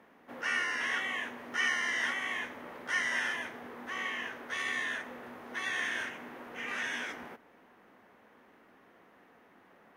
Raven Army
A large group of ravens making some big noise for several minutes. Apologies for the occasional sirens in the background, if you find this sample useful I am sure you can cut out the parts that work best for you.
bird, birds, crow, field-recording, nature, raven